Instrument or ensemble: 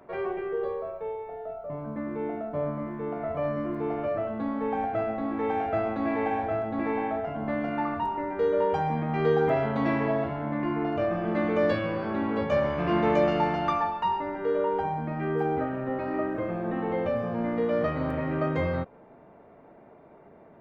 solo piano